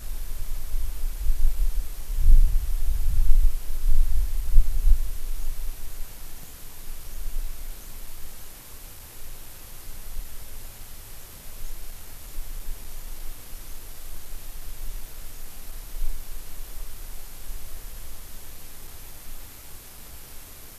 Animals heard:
unidentified bird